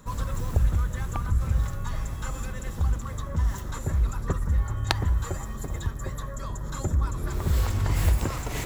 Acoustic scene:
car